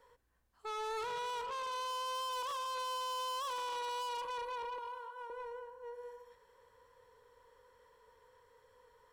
short female vocal - katarina rose
This is an unused vocal scrap leftover from a project of mine.
Recorded in Ardour with the UA4FX interface and the Behringer C3 mic, on my piece of crap laptop.
voice, new-age, female-vocal